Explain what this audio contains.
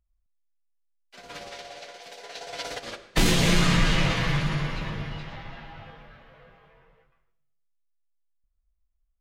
Large Laser Cannon
Effect, Laser, Mass